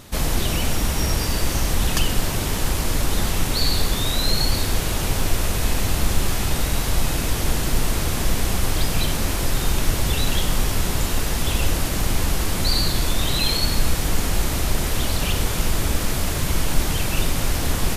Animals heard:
Black-throated Green Warbler, Eastern Wood pewee, Red-eyed Vireo